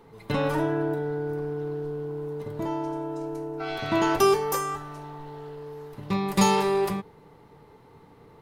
A train is coming through my window
The sound of a train comes through my window while I improvise with my acoustic guitar.